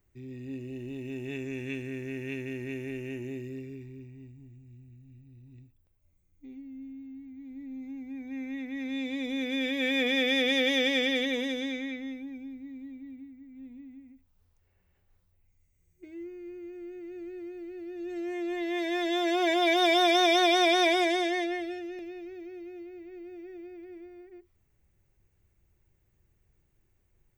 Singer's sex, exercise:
male, long tones